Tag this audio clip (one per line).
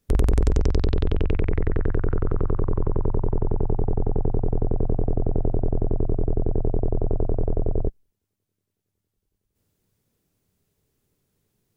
deckardsdream
synthetizer
single-note
midi-note-2
analogue
multisample
midi-velocity-90
D-1
cs80
synth
ddrm